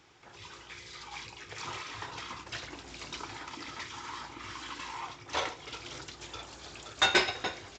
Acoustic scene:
kitchen